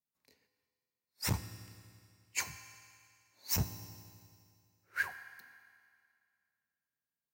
Making swishing swipe type sounds into the mic with my mouth.
mouth, swipes, swish